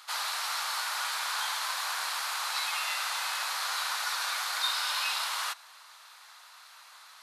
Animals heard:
Canada Goose, Wood Thrush